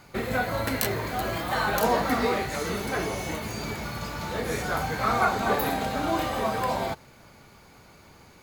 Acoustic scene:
crowded indoor